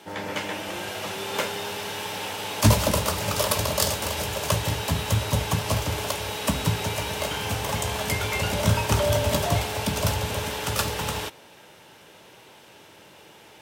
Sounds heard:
keyboard typing, phone ringing, vacuum cleaner